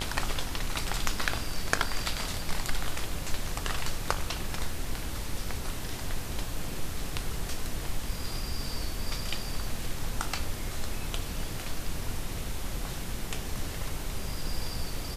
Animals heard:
Dark-eyed Junco, Swainson's Thrush